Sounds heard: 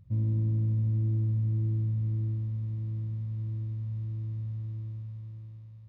electric guitar, strum, guitar, plucked string instrument, musical instrument, music